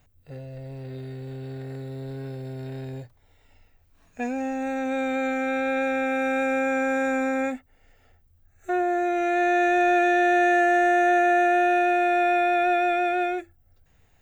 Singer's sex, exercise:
male, long tones